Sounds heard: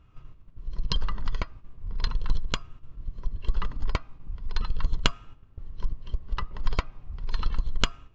mechanisms